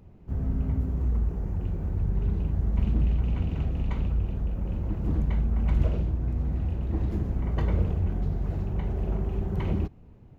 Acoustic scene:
bus